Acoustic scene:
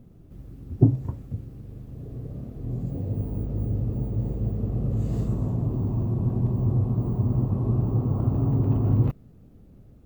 car